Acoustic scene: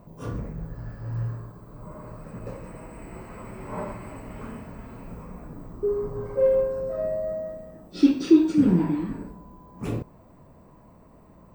elevator